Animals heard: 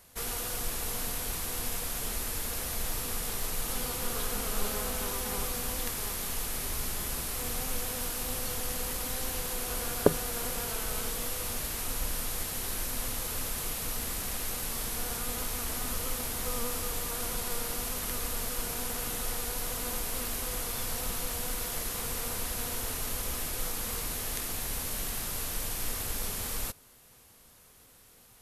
Hawaii Amakihi